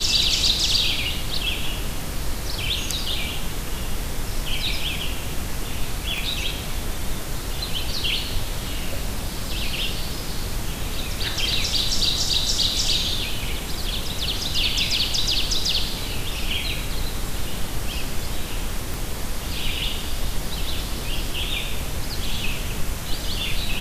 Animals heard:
Ovenbird, Red-eyed Vireo